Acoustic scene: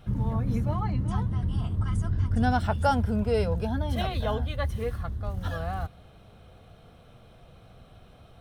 car